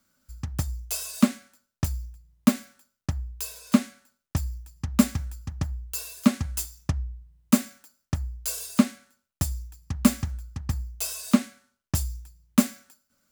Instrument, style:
drum kit, funk